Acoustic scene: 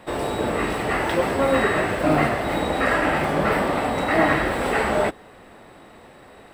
subway station